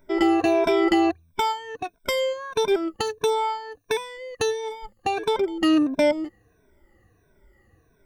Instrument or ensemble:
acoustic guitar